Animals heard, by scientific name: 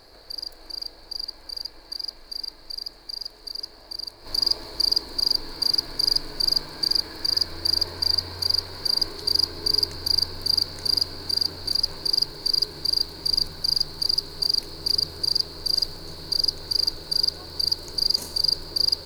Gryllus campestris